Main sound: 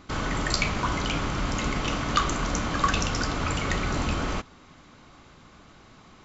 pump